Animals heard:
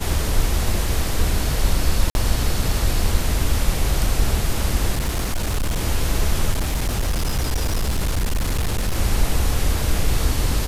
Dark-eyed Junco, Yellow-rumped Warbler